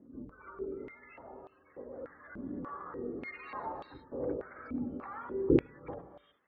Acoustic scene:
residential area